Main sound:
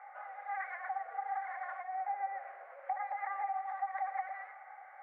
mosquito